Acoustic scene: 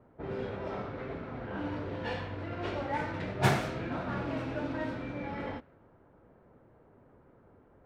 crowded indoor